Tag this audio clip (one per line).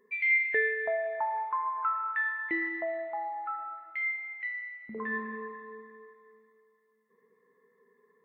instrumental
music-box
classical